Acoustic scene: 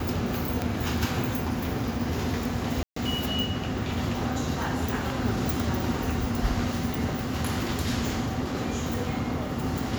subway station